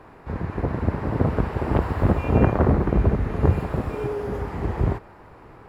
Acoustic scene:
street